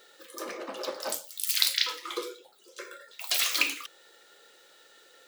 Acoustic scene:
restroom